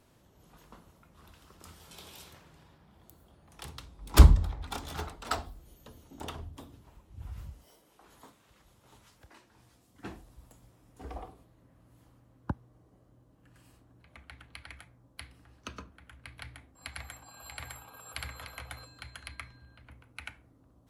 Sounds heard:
footsteps, keyboard typing, phone ringing, window open close